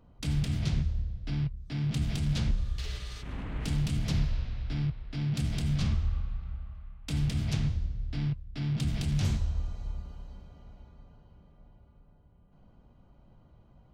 A somewhat heavy/contemporary short trailer experiment using the Kontakt ensembles - damage, noiseash, and rise & hit.
distorted, game, heavy, contemporary, cinematic, action, movie, dark, trailer